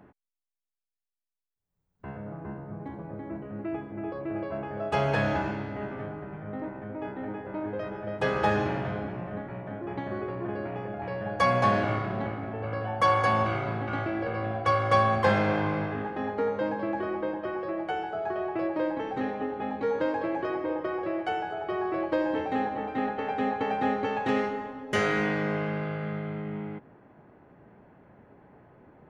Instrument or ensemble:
solo piano